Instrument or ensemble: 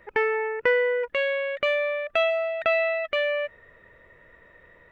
electric guitar